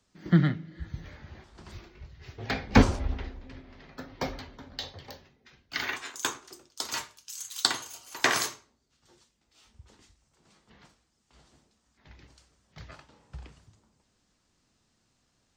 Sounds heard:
door open close, footsteps, keychain